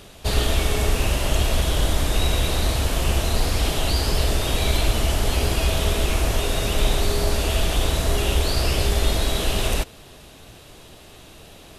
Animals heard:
Eastern Wood-Pewee, Red-eyed Vireo, unidentified bird